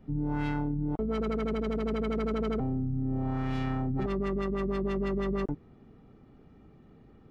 Wobble drop
beautiful, Dub, dubstep, effect, effects, electronic, electronica, LFO, live, music, one, pretty, sample, samples, shot, stab, stabs, sub, substep, wobble, Wobbles